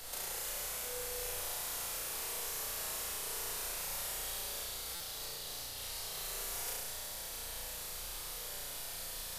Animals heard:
Black-throated Green Warbler, Mourning Dove, Ovenbird